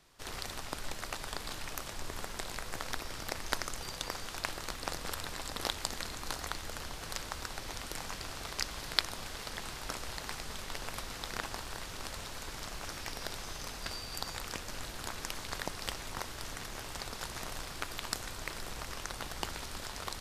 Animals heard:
Black-throated Green Warbler